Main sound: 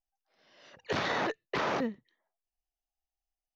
cough